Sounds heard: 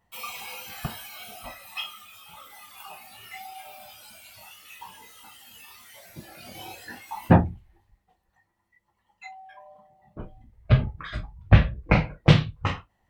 bell ringing, footsteps, running water